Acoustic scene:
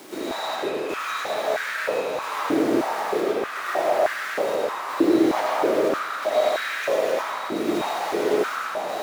subway station